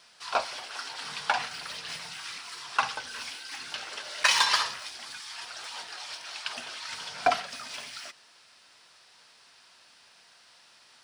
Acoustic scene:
kitchen